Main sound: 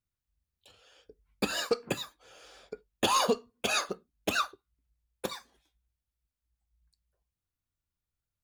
cough